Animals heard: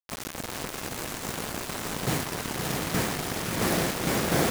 Tufted Titmouse